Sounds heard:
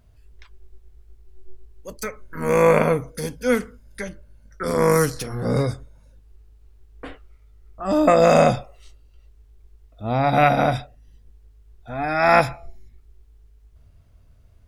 human voice